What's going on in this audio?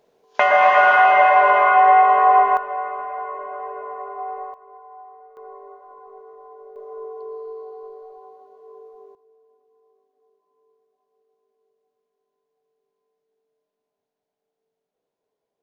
Big Bell with Verb
The raw version of this sample was made by hitting my knuckle on a metal sculpture of an aircraft.
De-clipped and De-noised just slightly using Izotope RX
Verb, EQ and comp in Logic Pro 8 + plugins
Recorded using the SpectrumView iPhone app
iphone-recording, bell, spectrumview-iphone-recording, big-bell, loud-bell, field-recording, cathedral-bell